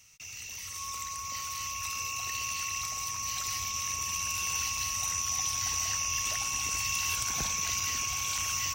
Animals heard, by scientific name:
Pterophylla camellifolia